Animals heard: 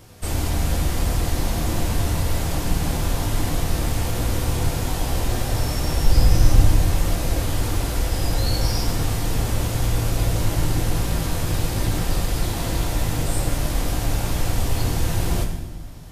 Black-throated Green Warbler, Ovenbird